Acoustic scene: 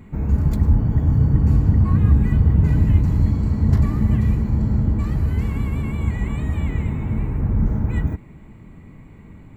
car